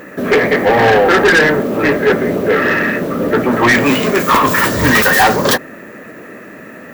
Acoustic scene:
car